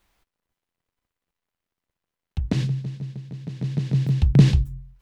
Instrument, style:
drum kit, funk